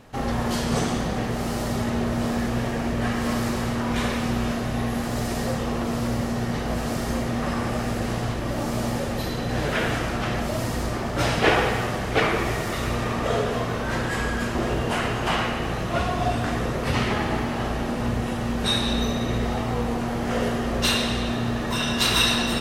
Gym sounds, sound of getting swole. Recorded with a Sony IC Recorder and processed in FL Studio's Edison sound editor.